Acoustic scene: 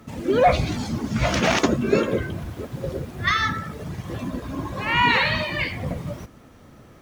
residential area